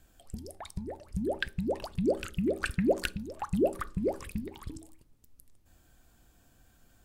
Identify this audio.
Bubbling water
Water Bubbles Bottle Plastic
Water, Bottle, Bubbles, Plastic